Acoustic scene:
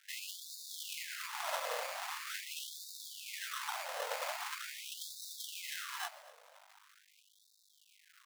bus